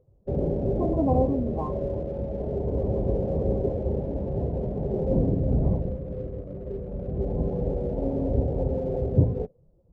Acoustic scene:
bus